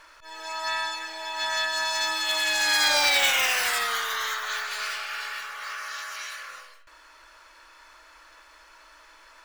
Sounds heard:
vehicle